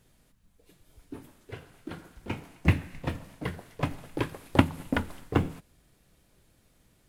running in boots
boots, running, running-in-boots